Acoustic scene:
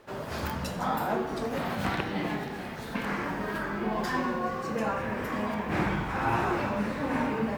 crowded indoor